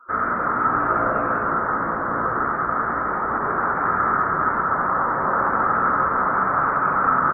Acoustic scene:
street